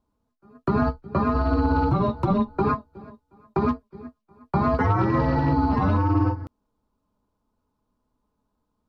No Glue-Included
bouncy, space